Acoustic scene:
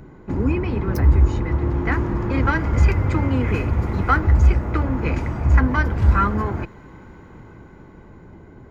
car